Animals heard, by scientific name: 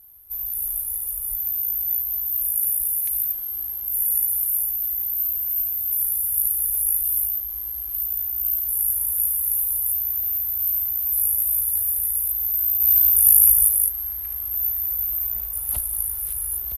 Cyphoderris monstrosa